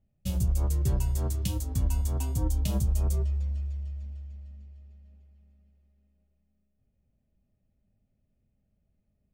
Sakura E-Keys (Intro)
Putting the notes of an electric keyboard on a very low frequency and some heavy kicks will give you this. It sounds pretty cool in my opinion as it was done using the Sakura-plugin on FL Studio, which is mostly used for more traditional (also Asian) sounds.
Made using FL Studio
bass, beat, clumsy, drums, intro, wobble